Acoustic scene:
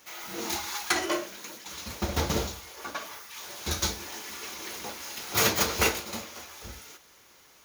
kitchen